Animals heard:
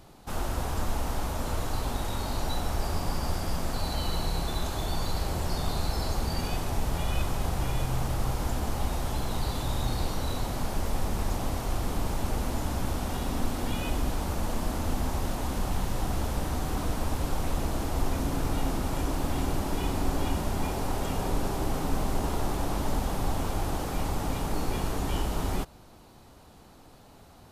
Red-breasted Nuthatch, Winter Wren